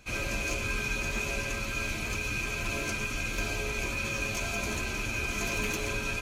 ambient noise (radiator)
A mono recording of an incessant radiator that made a lot of noise during a recording session. Rather that simply wait it out, I chose to record the annoying sound. No processing; this sound was designed as source material for another project.
ambience, hissing